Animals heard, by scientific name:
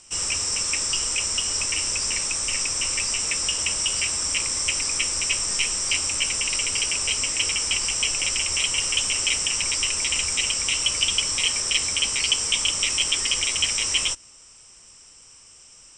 Sphaenorhynchus surdus